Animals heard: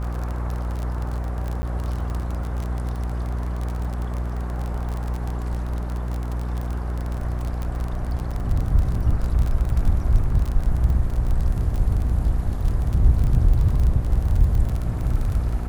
Downy Woodpecker